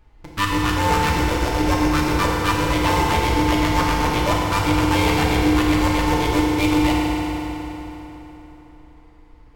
FunkySynth Retweek Talkboxer-wha 116bpm
Another talkbox effect this time applied to a sequenced gated synth.
4 bar, 116 bpm
The sound is part of pack containing the most funky patches stored during a sessions with the new virtual synthesizer FM8 from Native Instruments.
abstract, electro, electronic, funk, funky, gate, lead, live, loop, modulation-wheel, rhythym, riff, sequence, soundesign, synth, synthesizer, talkbox, wha-wha